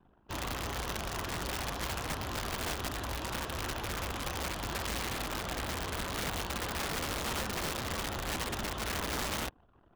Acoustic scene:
park